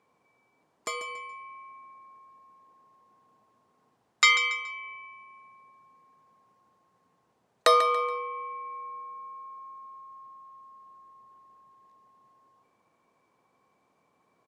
Metal Clang 01
Aluminum angle rafter square suspended in air being flicked by finger nail so it rings.
Rode M3 > Marantz PMD661.
aluminum, clang, clank, ding, hit, metal, ping, resonance, ringing, sustained, ting